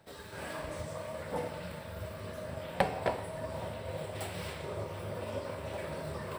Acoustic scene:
restroom